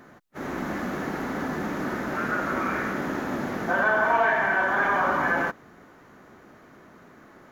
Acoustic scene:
subway station